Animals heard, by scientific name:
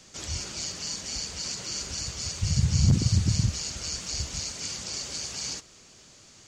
Cicada orni